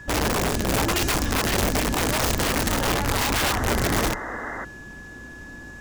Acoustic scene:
crowded indoor